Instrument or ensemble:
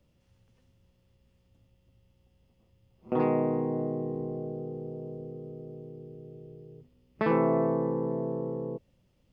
electric guitar